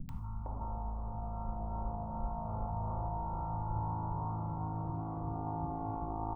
ambient bass A note
experimental, ambient, divine, pad